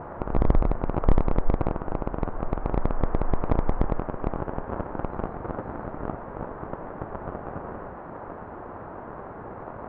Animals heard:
Yellow-rumped Warbler